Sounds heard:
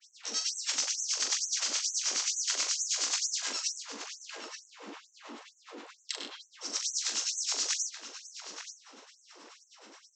water tap and faucet, domestic sounds and home sounds